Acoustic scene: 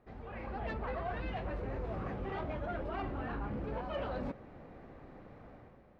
street